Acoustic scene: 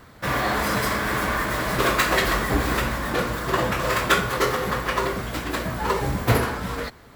cafe